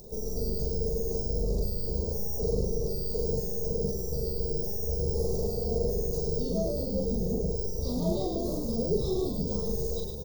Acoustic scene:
bus